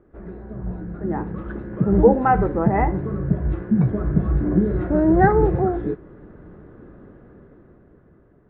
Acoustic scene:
restaurant